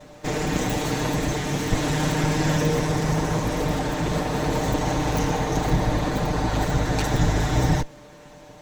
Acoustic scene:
street